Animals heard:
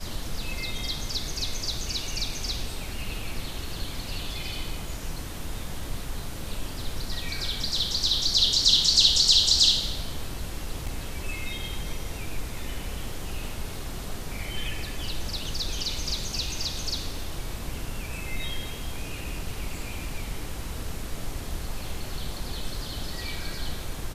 American Robin, Ovenbird, Rose-breasted Grosbeak, Scarlet Tanager, Wood Thrush